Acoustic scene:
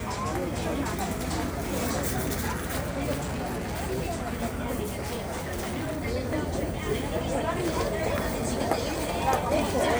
crowded indoor